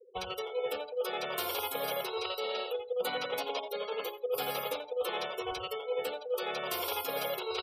envlving etude 7
glitch, noise, electronic, classic, classical